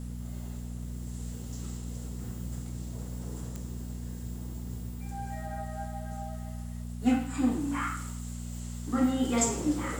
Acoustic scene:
elevator